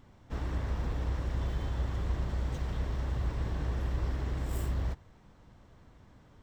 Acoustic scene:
street